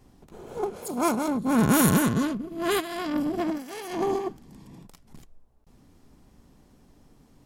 Rubbing and touching and manipulating some styrofoam in various ways. Recorded with an AT4021 mic into a modified Marantz PMD 661.
creak, funny, noise, rub, styrofoam